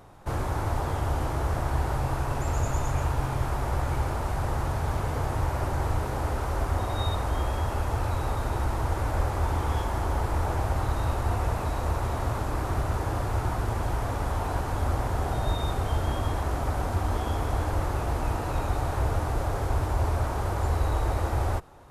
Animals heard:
Black-capped Chickadee